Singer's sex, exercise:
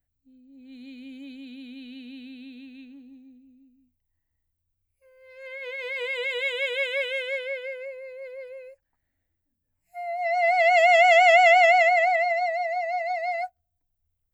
female, long tones